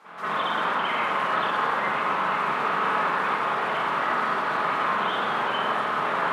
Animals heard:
Black-headed Grosbeak